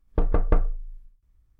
Knock knock knock
Knocking on a wooden surface
Knock, Wood, Wooden